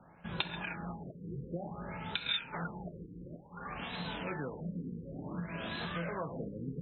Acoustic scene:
restaurant